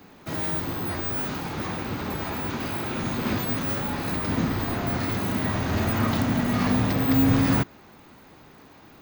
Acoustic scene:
bus